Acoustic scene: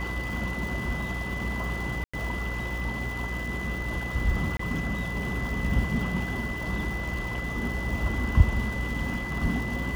park